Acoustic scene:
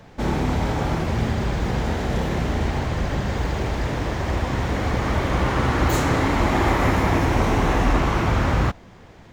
street